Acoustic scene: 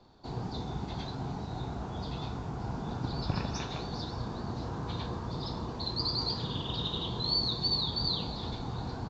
park